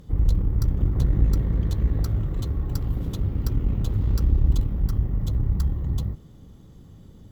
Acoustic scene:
car